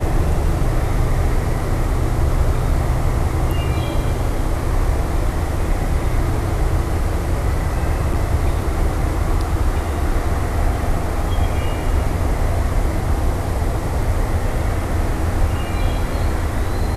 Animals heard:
Wood Thrush